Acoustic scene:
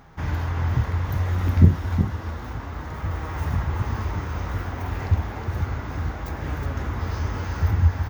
park